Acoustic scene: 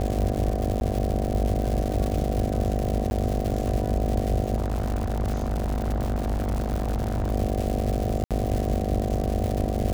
bus